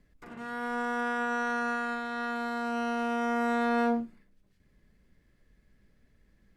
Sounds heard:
bowed string instrument, musical instrument, music